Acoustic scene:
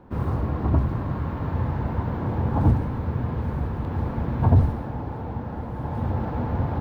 car